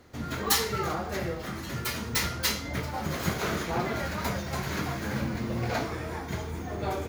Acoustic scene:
cafe